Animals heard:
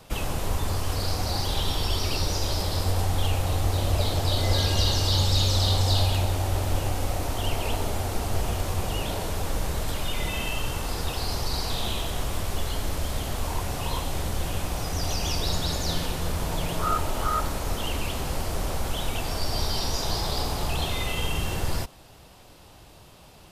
Chestnut-sided Warbler, Common Raven, Magnolia Warbler, Mourning Warbler, Ovenbird, Red-eyed Vireo, Wood Thrush